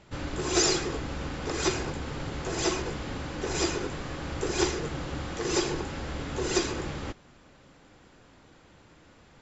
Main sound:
slide rail